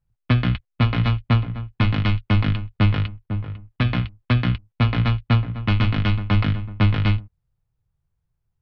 bass f e dd 120bpm delay-03
bass, club, compressed, dance, distorted, dub-step, effect, electro, electronic, fx, house, loop, rave, synth, techno, trance